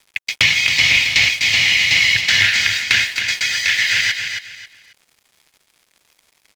20140306 attackloop 120BPM 4 4 Acoustic Kit Distorted loop1i
This is a loop created with the Waldorf Attack VST Drum Synth. The kit used was Acoustic Kit and the loop was created using Cubase 7.5. The following plugins were used to process the signal: AnarchRhythms, StepFilter (2 times used), Guitar Rig 5, Amp Simulater and iZotome Ozone 5. Different variations have different filter settings in the Step Filter. 16 variations are labelled form a till p. Everything is at 120 bpm and measure 4/4. Enjoy!
120BPM, beat, dance, distorted, drumloop, electro, electronic, filtered, granular, loop, rhythmic